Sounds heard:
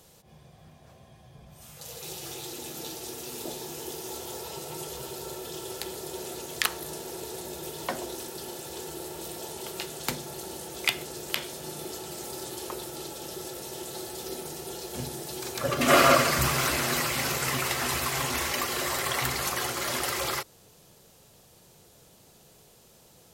running water, toilet flushing